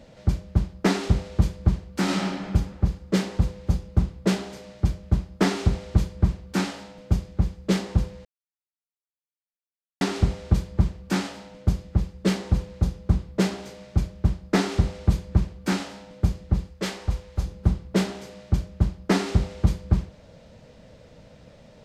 Simple drum loop I recorded with my H4N digital recorder.
drumloop, drums